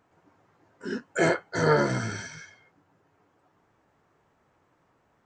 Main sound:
throat clearing